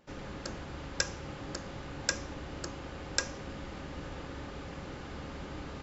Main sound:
valve